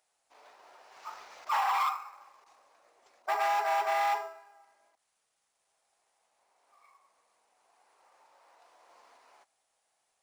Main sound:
horn honk